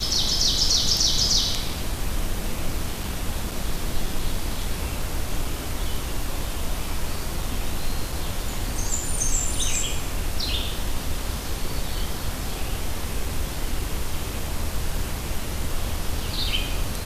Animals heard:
Black-and-white Warbler, Eastern Wood pewee, Ovenbird, Red-eyed Vireo